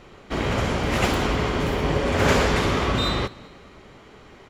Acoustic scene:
subway station